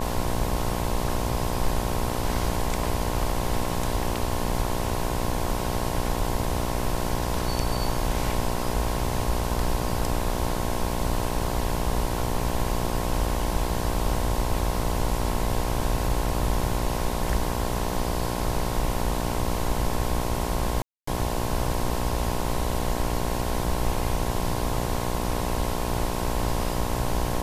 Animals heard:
Black-throated Green Warbler